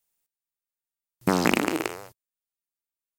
medium-realpoot111
An unusual sounding poot with a squishy quality but not too wet sounding. Processed with Audacity for a more consistent tone and volume.
bodily-function, body-function, cute, fart, flatulate, flatulation, flatulence, gas, human, human-body, low-noise, pass-gas, poot, real-fart, real-poot, toot